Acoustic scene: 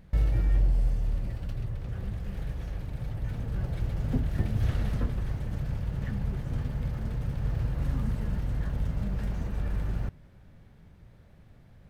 bus